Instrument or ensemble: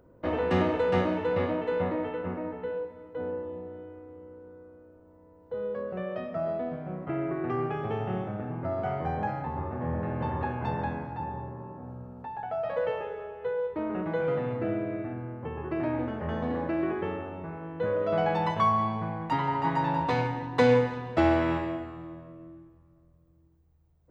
solo piano